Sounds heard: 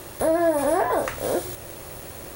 speech, human voice